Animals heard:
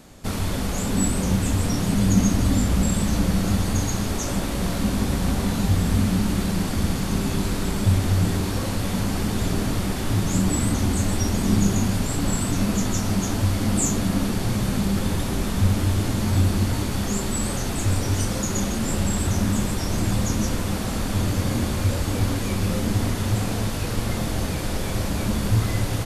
Andean Emerald